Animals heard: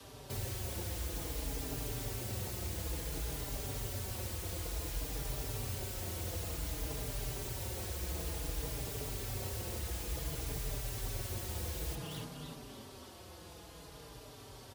Black-and-white Warbler, Chestnut-sided Warbler, Red-eyed Vireo, Winter Wren